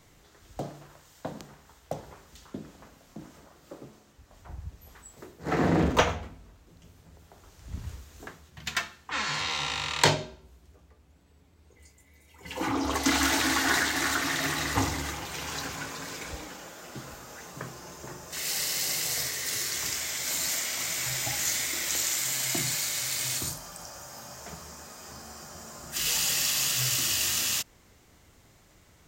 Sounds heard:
door open close, footsteps, running water, toilet flushing